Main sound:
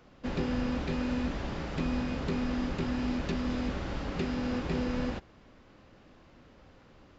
slide rail